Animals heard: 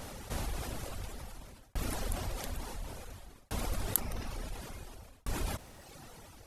Canada Goose